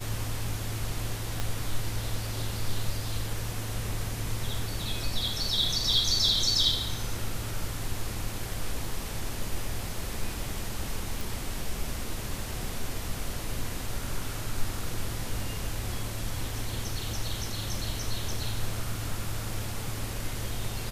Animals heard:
American Crow, Black-throated Green Warbler, Hermit Thrush, Ovenbird